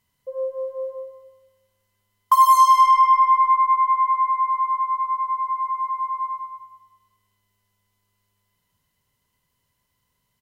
DX5 Arrow X
This is one of sampled instruments made on FM Synthesizer Yamaha DX-5